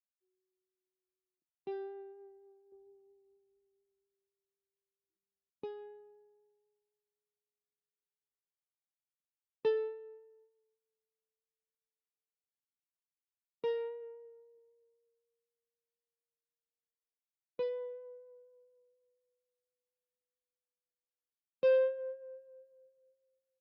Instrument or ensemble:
electric guitar